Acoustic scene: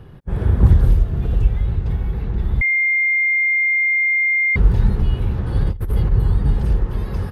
car